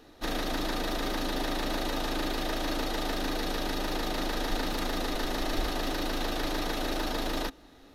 Car Engine, Exterior, A
Raw exterior audio of the engine ambience from a Renault Grand Scenic.
An example of how you might credit is by putting this in the description/credits:
The sound was recorded using a "H1 Zoom V2 recorder" on 18th April 2016.
Car, Exterior, Vehicle, Ambience, Engine